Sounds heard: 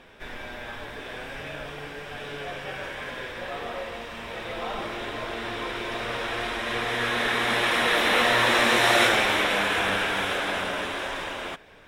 engine